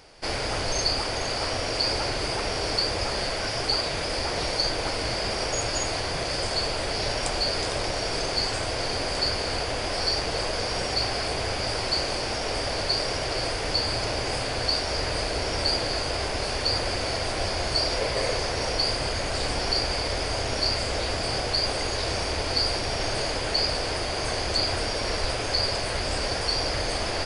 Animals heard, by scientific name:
Adenomera marmorata, Leptodactylus notoaktites